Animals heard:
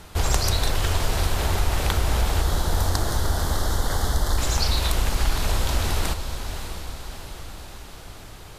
Black-capped Chickadee